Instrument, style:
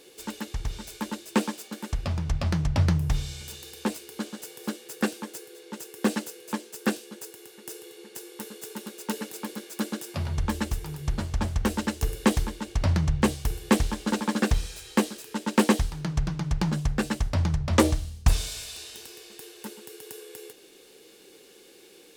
drum kit, jazz